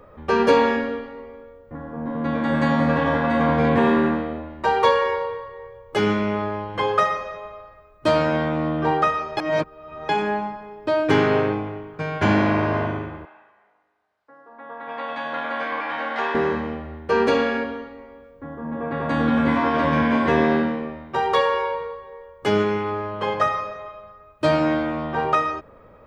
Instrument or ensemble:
solo piano